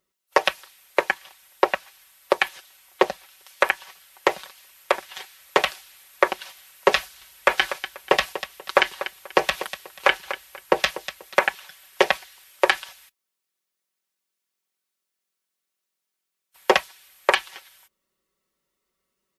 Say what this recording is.
footstep girl
A girl walk
girl, people, footstep